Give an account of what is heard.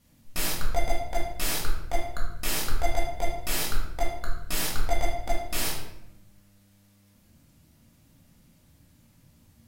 Casio pt-1 "rock 2" drum pattern
80s, retro, drumloop, casio, loop, pt1, rock